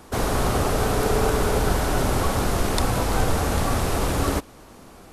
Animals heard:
Canada Goose